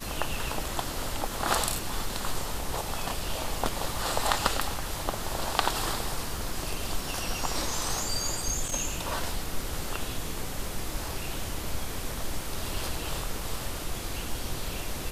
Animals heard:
Black-and-white Warbler, Red-eyed Vireo